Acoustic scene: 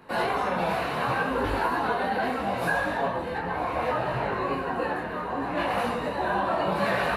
cafe